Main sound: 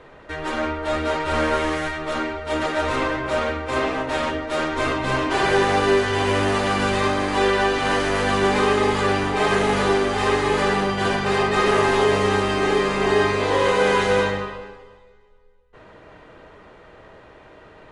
trumpet